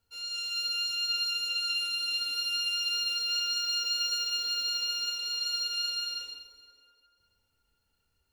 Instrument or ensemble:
violin